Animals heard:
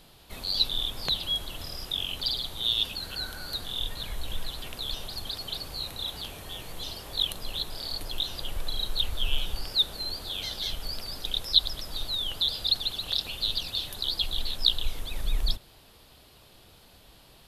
Erckel's Francolin, Eurasian Skylark, Hawaii Amakihi